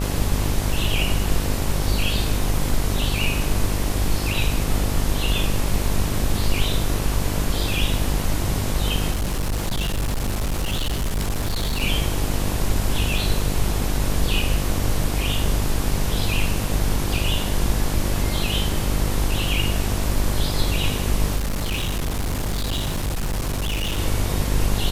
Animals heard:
Red-eyed Vireo